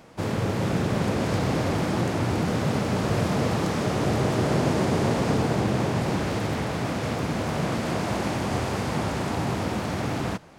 Recorded this in the garden of my Airbnb, amazed by the power of nature in Iceland
field-recording, Iceland, rain, Reykjavik, storm, weather, wind